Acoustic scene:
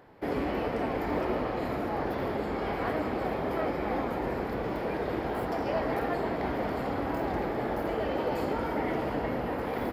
crowded indoor